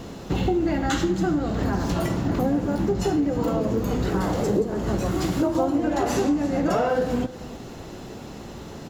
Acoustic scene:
restaurant